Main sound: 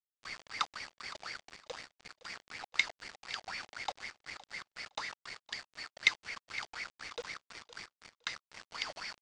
valve